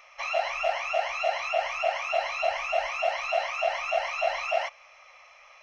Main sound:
alarm